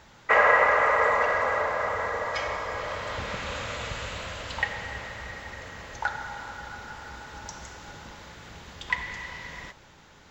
Cave Echo 2 (Water SFX remixed)
The reverb on this one is longer. Enjoy!
reverb, echo